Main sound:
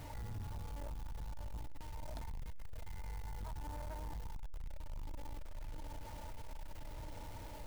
mosquito